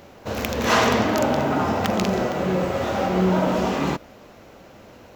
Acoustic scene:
crowded indoor